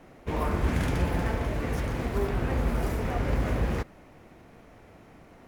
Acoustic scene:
subway station